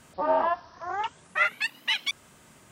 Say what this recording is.
samples in this pack are fragments of real animals (mostly birds)sometimes with an effect added, sometimes as they were originally